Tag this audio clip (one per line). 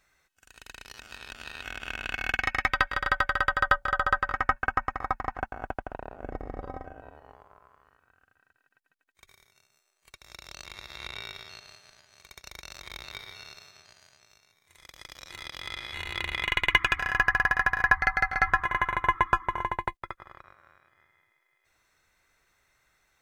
weird
Space
Alien
design
digital
fx
Futuristic-Machines
sound
sfx
UFO
Mechanical
Stone
sci-fi
soundeffect
abstract
sound-design
lo-fi
electric
effect
peb
Electronic
Noise
sounddesign
Futuristic
Spacecraft
strange
loop
future
freaky